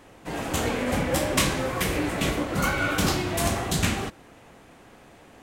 SimSon SanMiguel2017 014
Indoor market (mercato) in San Miguel del Allende, Mexico. Near a butcher's counter - he is hammering meat.
Market, Mexico